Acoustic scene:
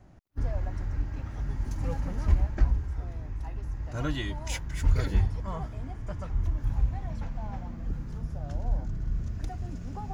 car